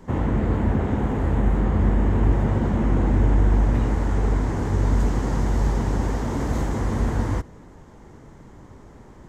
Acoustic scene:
residential area